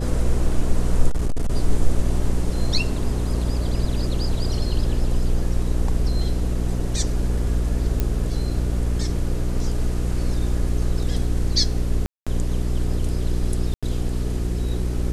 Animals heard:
Hawaii Amakihi, Warbling White-eye